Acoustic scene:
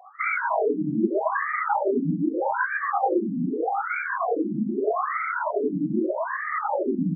subway station